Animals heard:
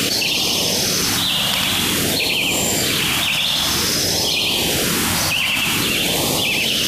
Dark-eyed Junco, Red-eyed Vireo